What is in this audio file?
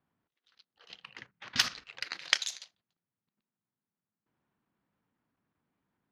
Unlocking a door with a key. Sound recorded by me.